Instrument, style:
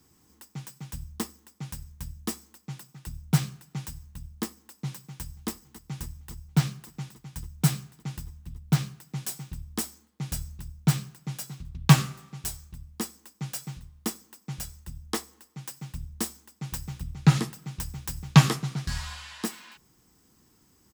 drum kit, funk